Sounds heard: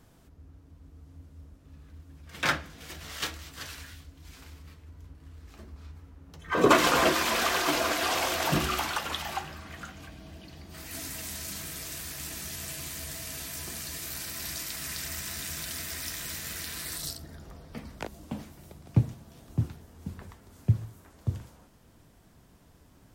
door open close, footsteps, running water, toilet flushing